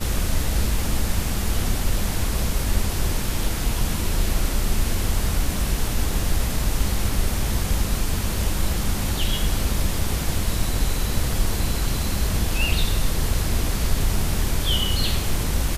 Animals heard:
Blue-headed Vireo, Winter Wren